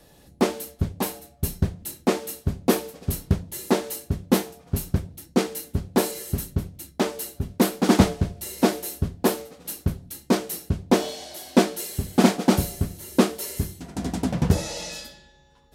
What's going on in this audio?
Drums Funk Groove 6
Funky, groovy drum beat I recorded at home.
Recorded with Presonus Firebox & Samson C01.
hiphop, hip-hop, drum, soul, funk, loop, drums, hip, rnb, hop, groove, groovy, rhythm, funky